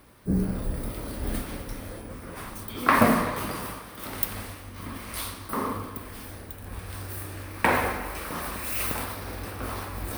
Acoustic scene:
elevator